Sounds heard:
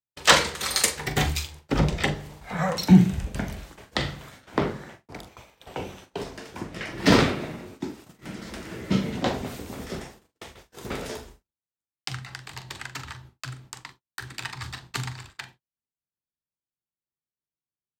door open close, footsteps, keyboard typing, keychain